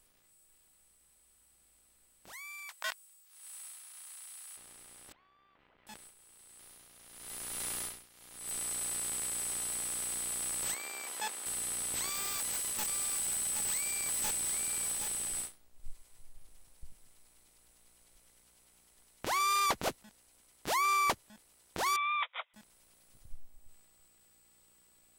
Phone pick up device stuck to various parts of digital camera during various functions, mostly filming video turning off and on selecting media.
buzz, electromagnetic, click, digital, radiation, camera